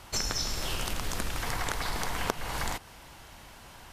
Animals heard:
Scarlet Tanager, Winter Wren, Yellow-bellied Sapsucker